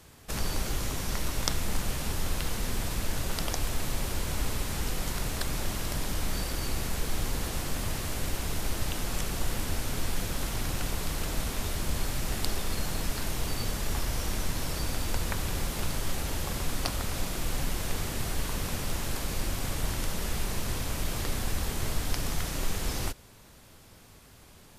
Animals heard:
Winter Wren